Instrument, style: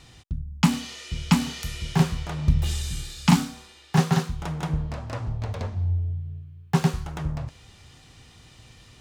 drum kit, rock